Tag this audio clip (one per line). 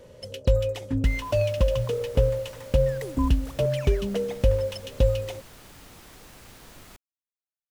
intros
blip
bleep
game
melody
intro
music